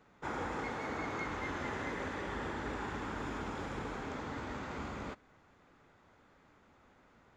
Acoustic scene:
street